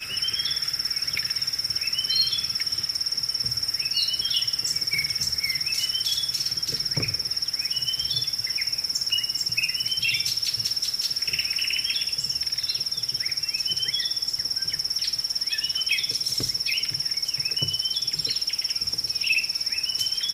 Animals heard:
Red-backed Scrub-Robin